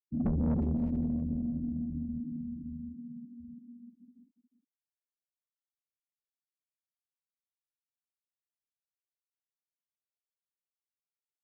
scary background 4
creepy, drama, Gothic, horror, scary, sinister, terrifying, weird